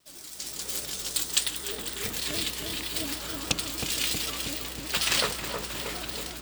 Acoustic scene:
kitchen